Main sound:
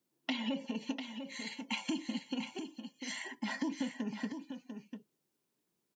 laughter